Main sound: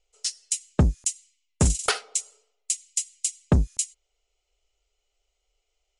drums